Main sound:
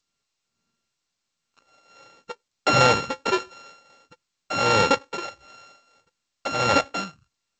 cough